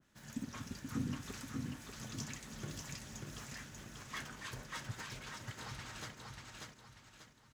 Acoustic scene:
kitchen